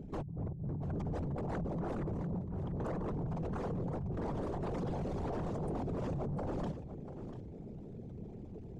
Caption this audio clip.
Lightning and Thunder Clap
12.28.2020
Thunderclap recorded from a lightning strike about 2 miles away.
Captured from a Sony a7riii onboard microphone in stereo.
EQ-ed, compressed, and applied a limiter at -3dBu.
field-recording, lightning, nature, rain, shower, storm, thunder, thunder-storm, thunderstorm, weather